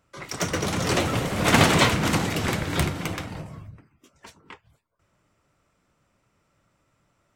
This is the sound of a typical garbage door being opened.